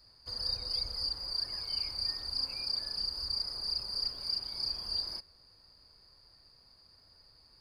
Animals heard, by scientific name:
Gryllus campestris